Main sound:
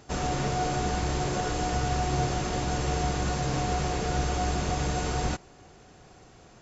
fan